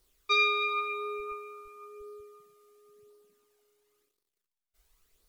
Wine glass, tuned with water, being hit with an improvised percussion stick made from chopstick and a piece of plastic. Recorded with Olympus LS-10 (no zoom) in a small reverberating bathroom, edited in Audacity. The whole pack intended to be used as a virtual instrument.
Note G#4 (Root note C5, 440Hz).